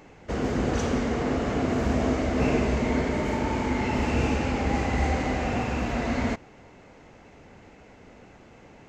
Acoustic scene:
subway station